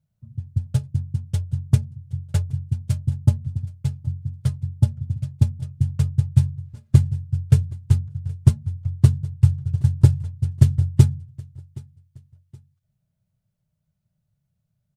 Cajon Recording-LOW
Cajon Recording with emphasis on low frequencies.Sample #1